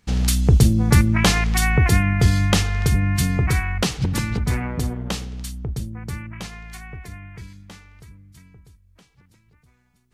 Manipulation of multiple effects on audiop track
compression, filtering, heavy